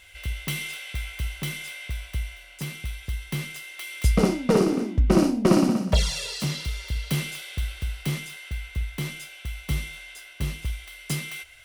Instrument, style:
drum kit, latin